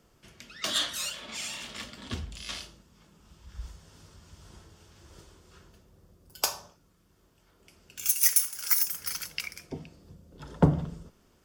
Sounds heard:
door open close, keychain, light switch, wardrobe drawer open close